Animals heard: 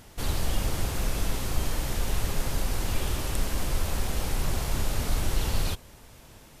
Ovenbird, Red-eyed Vireo